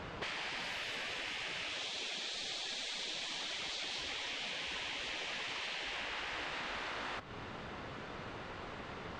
nyc burlcoatbroad ambiance
Outside Burlington Coat Factory on West Broadway in New York City recorded with DS-40 and edited in Wavosaur.
ambiance, field-recording, new-york-city, urban